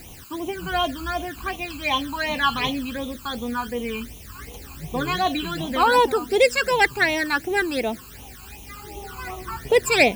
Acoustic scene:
park